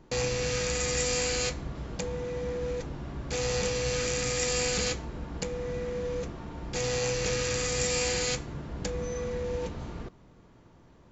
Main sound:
slide rail